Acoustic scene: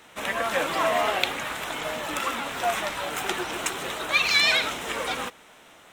park